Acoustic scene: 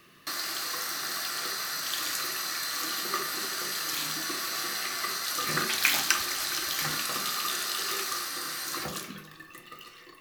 restroom